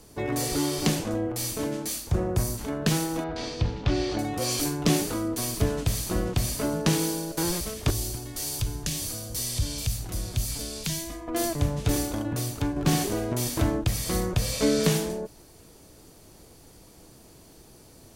Take Your Time loop
recorded with loop pedal
original, guitar, acoustic, loop, bounce